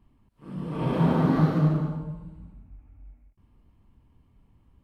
More straw sounds. There are 7 individual tracks here, each a different plastic drinking straw sound given liberal doses of Audacity gverb and lowered in pitch between two and 6 steps or so, and layered one atop the other. I generally pan the lower sounds left and the higher ones right.
fi, sci-fi, science, fiction, horror, science-fiction, howl, roar, monster, sci